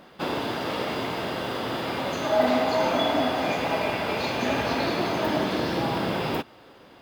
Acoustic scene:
subway station